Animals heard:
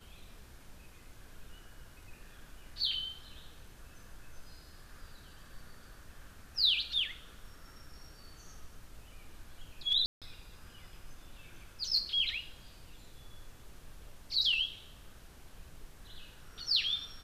American Crow, American Robin, Black-throated Green Warbler, Blue-headed Vireo, Song Sparrow